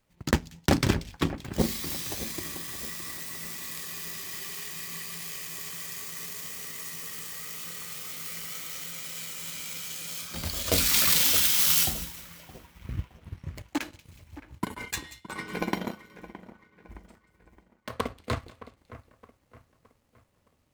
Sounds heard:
cutlery dishes, running water